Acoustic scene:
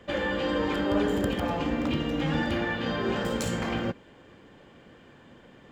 cafe